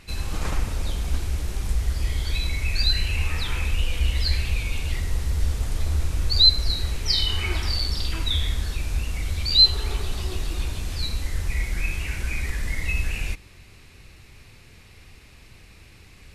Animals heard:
Hawaii Creeper, Red-billed Leiothrix